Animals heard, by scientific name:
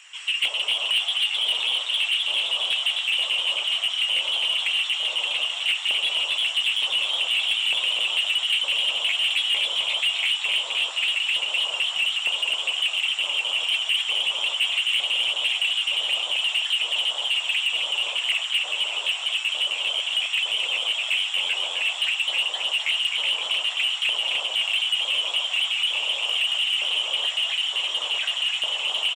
Boana bischoffi, Sphaenorhynchus surdus